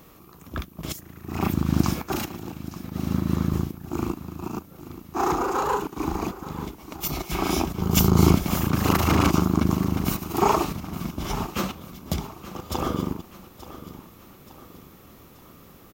This is Penny, a 7 year old female black and white cat who was being very affectionate. Recorded her in the bathroom purring and rubbing on the mic. 50 second in, I put the mic up to her chest while purring. Then at 1 and a half mins, I recorded her drinking water out of the sink.
Hopefully someone finds good use for her sounds. I can always get more, and her brother as well.
Mew, drinking, Cat, Meow, Purrrr, Puring, animal, water, Kitty